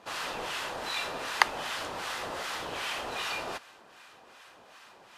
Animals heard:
Blue Jay, Red-eyed Vireo